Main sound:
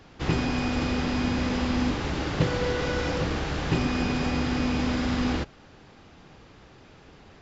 slide rail